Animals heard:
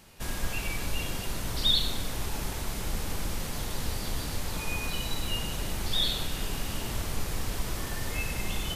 Black-throated Green Warbler, Blue-headed Vireo, Common Yellowthroat, Hermit Thrush, Red-winged Blackbird